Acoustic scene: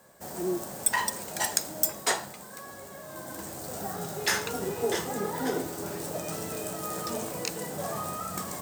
restaurant